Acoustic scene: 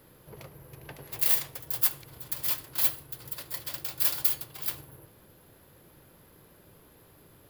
kitchen